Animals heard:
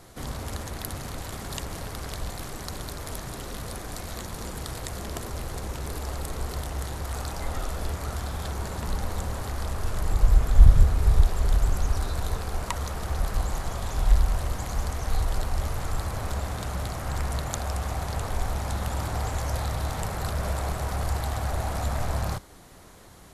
Black-capped Chickadee